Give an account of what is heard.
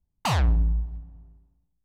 This kick is confused. It's somewhere between being a Nu Style Gabber kick to being a Nu Style Hardstyle kick. You can decide which it is. Made with a combination of custom source samples and LMMS.
thanks for listening to this sound, number 68265